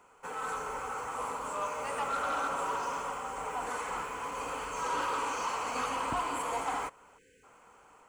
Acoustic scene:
subway station